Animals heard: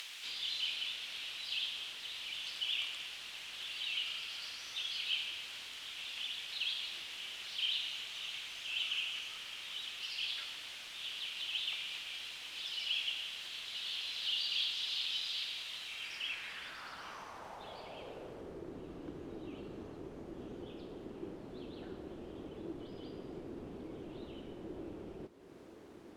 Black-and-white Warbler, Black-throated Blue Warbler, Ovenbird, Red-eyed Vireo